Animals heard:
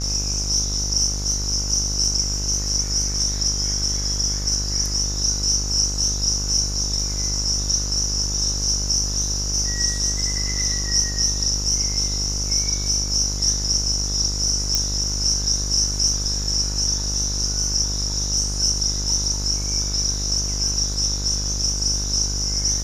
Black-faced Antthrush, Fasciated Antshrike, Hauxwell's Thrush, Mealy Parrot, Thrush-like Wren